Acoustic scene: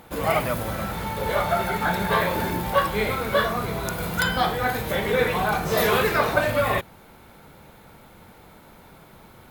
crowded indoor